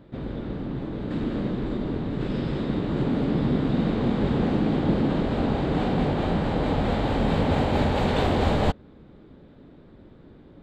chicago subway
Binaural recording of a subway train going by from right to left.